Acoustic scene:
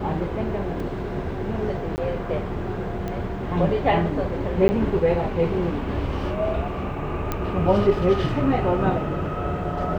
subway